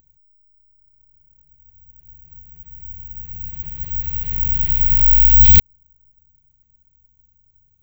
Fade In Sound Effect(5)
Here is a very different fade in effect that I created using "jobro's" sound effect. It is one of my first fade in effects that sounds this way(I can't really describe it).
Edit, Film